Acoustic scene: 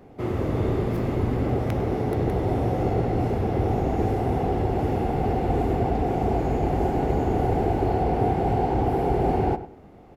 subway